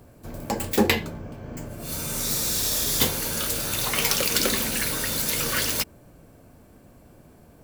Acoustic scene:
restroom